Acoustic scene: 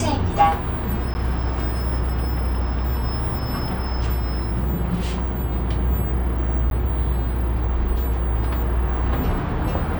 bus